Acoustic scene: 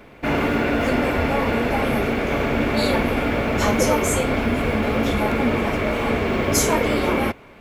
subway